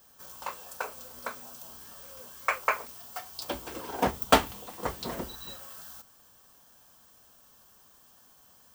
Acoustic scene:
kitchen